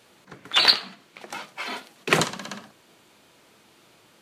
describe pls
A stiff wind could take this door off its hinges.